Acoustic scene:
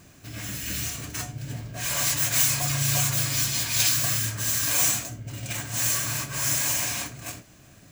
kitchen